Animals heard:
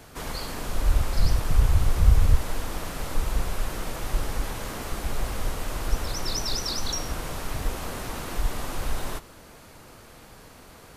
Dusky Flycatcher, MacGillivray's Warbler